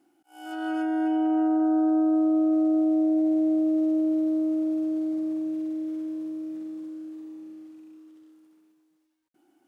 this happened while stretching a recorded sound.